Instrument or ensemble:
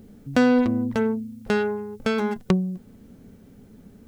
acoustic guitar